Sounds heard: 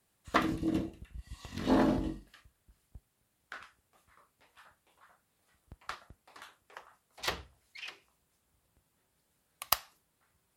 door open close, footsteps, light switch